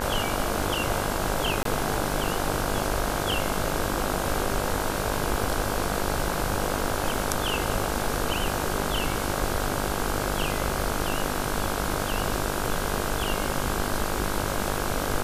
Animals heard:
American Robin